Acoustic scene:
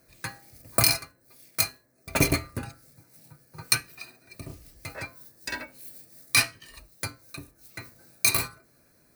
kitchen